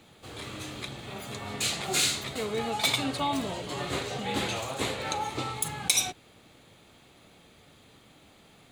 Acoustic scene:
restaurant